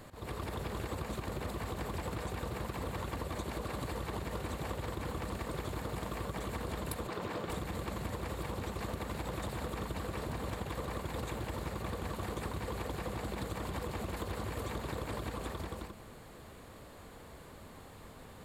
Stationary engine used to drive machinery typically on a farm. Also suitable as general open-air industrial sound.